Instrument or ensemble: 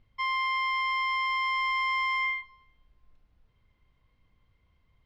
accordion